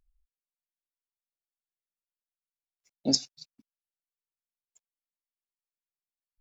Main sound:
cough